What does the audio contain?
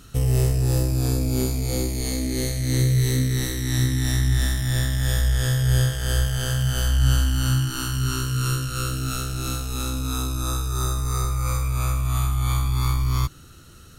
Oscillating saw
Made on a Waldorf Q rack